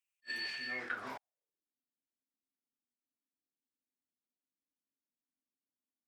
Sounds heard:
bicycle bell, alarm, bicycle, vehicle, bell